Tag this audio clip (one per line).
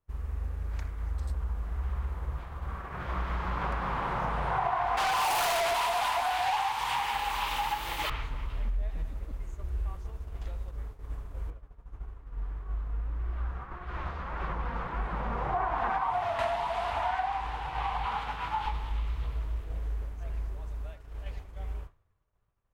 vw
emergency
golf
stop
gti
tyres